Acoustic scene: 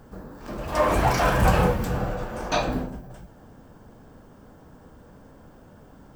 elevator